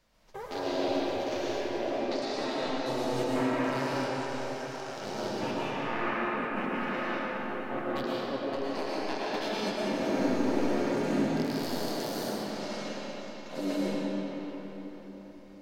Fart Combo Fast - Dry
High quality studio Fart sample. From the Ultimate Fart Series. Check out the comination samples.